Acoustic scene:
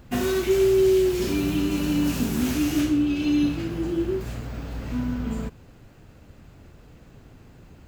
cafe